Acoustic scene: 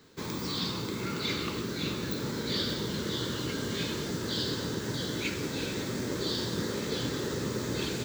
park